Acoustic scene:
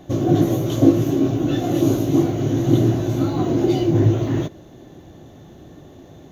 subway